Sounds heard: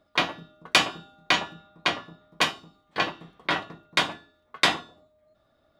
tools